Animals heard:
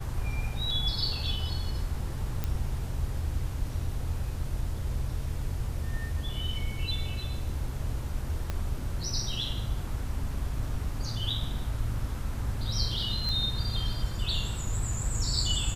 Black-and-white Warbler, Hermit Thrush, Red-eyed Vireo